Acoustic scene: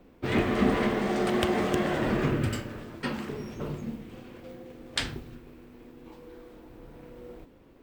elevator